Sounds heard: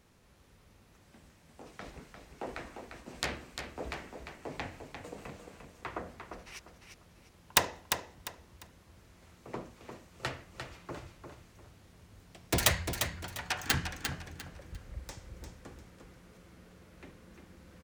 door open close, footsteps, light switch